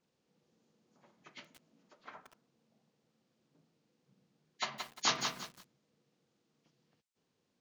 Door Open Close
Opening and closing a door with a mild shut.